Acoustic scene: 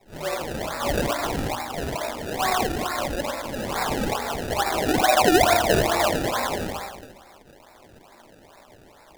crowded indoor